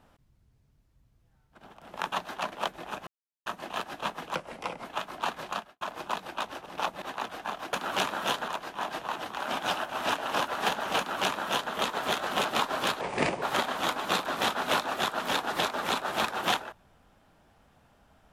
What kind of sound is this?
Cereal Shake
Me shaking a box of cereal. Recorded on my iPhone8.
field-recording, ambiance